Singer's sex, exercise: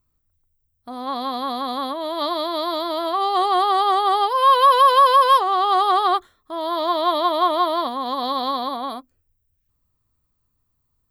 female, arpeggios